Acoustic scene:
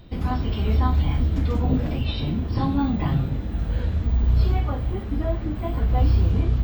bus